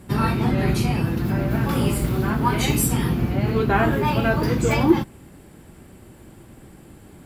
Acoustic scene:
subway